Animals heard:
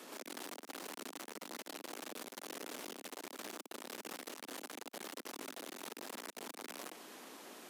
Red-eyed Vireo